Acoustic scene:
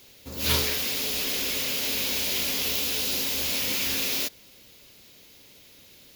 restroom